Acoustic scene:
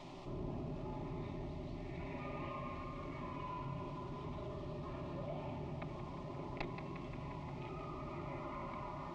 residential area